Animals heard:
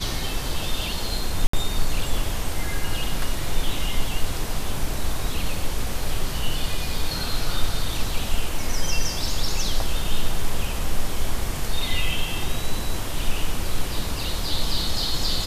Black-capped Chickadee, Blackburnian Warbler, Chestnut-sided Warbler, Eastern Wood pewee, Ovenbird, Red-eyed Vireo, Wood Thrush